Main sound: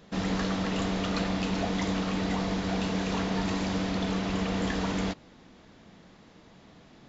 pump